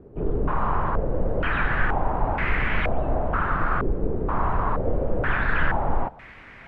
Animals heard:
Red-eyed Vireo